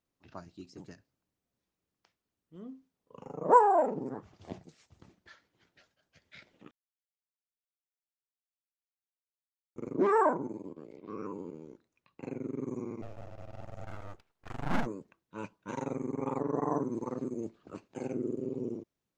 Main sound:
dog bark